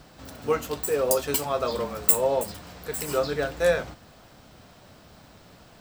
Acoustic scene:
restaurant